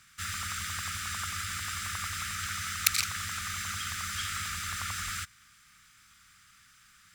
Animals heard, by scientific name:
Poecilimon tessellatus